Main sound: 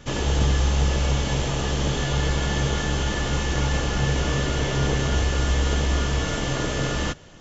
fan